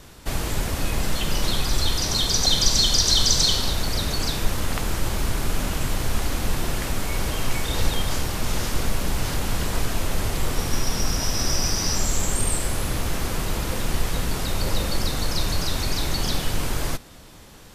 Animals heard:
Blackburnian Warbler, Ovenbird, Swainson's Thrush